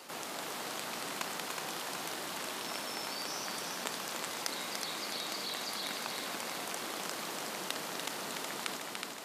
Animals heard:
Black-throated Green Warbler, Ovenbird